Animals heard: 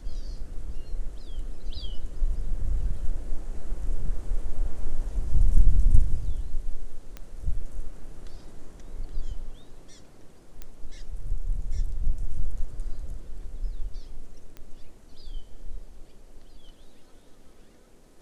Hawaii Amakihi